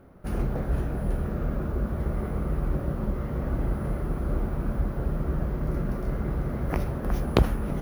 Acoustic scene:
elevator